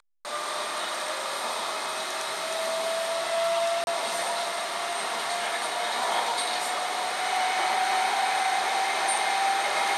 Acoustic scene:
subway